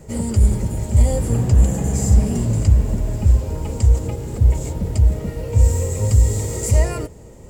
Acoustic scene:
car